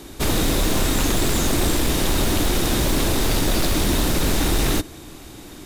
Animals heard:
Black-and-white Warbler